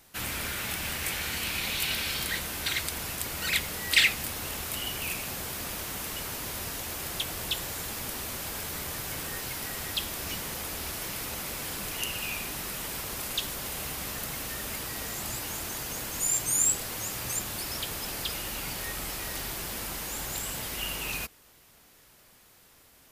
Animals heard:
Red-cheeked Cordonbleu, White-browed Sparrow-Weaver